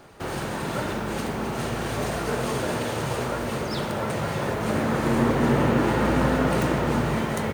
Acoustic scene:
residential area